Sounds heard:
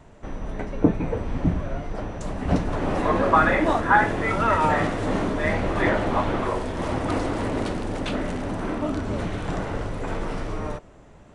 subway and metro and underground, rail transport, vehicle